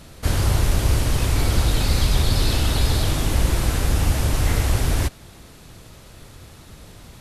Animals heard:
Common Yellowthroat